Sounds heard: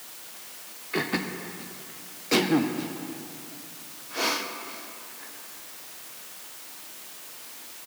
cough, respiratory sounds